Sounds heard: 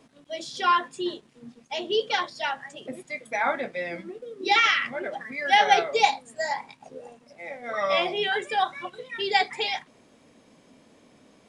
speech, human voice